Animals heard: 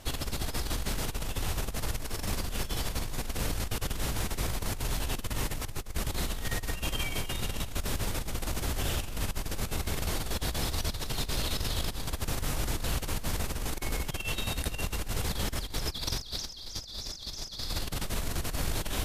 Blue-headed Vireo, Hermit Thrush, Ovenbird